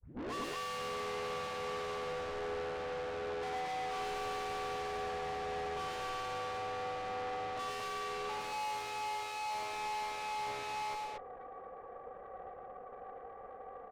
My first set of wind chimes - recorded with Zoom H4n. No processing, but the last 10 seconds is pure line noise in case you want to do noise reduction.
wind-chime, windchime, wind-chimes, windchimes